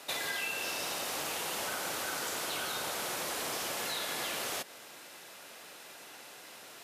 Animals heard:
American Crow, Blue-headed Vireo, Wood Thrush